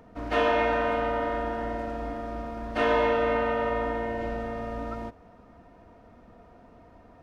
Church Bell 12o'clock + Mass
Church bell ringing 12 o'clock noon, trafic, people, Church bell ringing for mass. Recorded in Luzern Nov. 2011 with Zoom H2 recorder